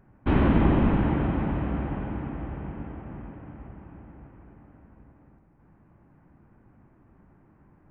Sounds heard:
boom, explosion